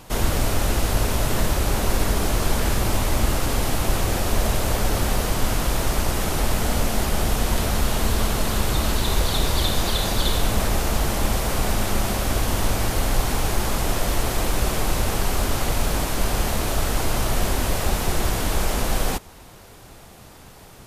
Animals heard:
Ovenbird